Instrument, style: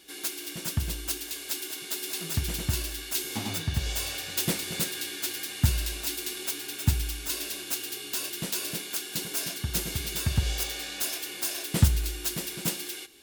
drum kit, jazz